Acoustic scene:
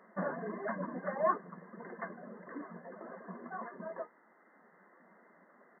residential area